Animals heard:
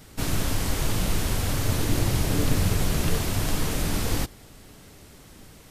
Dark-eyed Junco